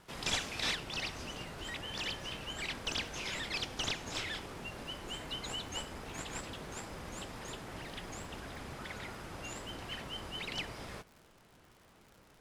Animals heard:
Red-cheeked Cordonbleu, Sulphur-breasted Bushshrike, White-browed Sparrow-Weaver